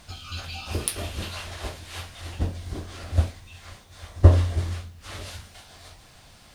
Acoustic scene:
restroom